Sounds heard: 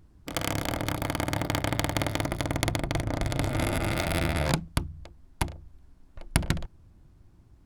squeak